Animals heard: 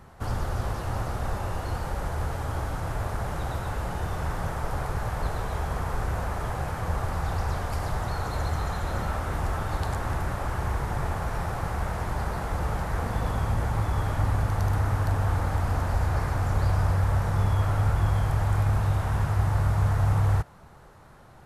American Goldfinch